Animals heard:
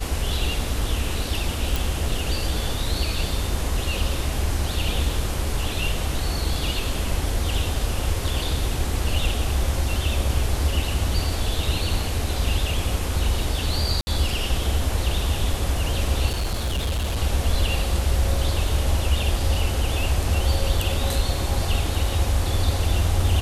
Eastern Wood-Pewee, Red-eyed Vireo